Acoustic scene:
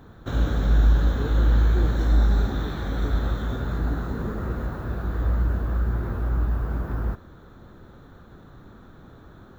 residential area